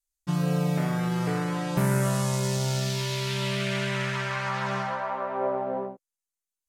Short, resonant logotone or ident sound. Sounds like something that might appear along with a video bumper before an early 80's PBS program.